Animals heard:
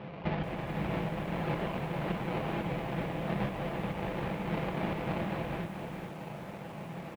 Eastern Wood pewee, Red-eyed Vireo, Winter Wren